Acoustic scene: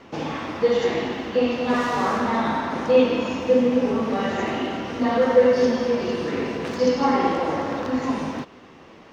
crowded indoor